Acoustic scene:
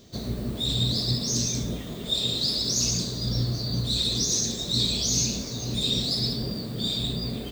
park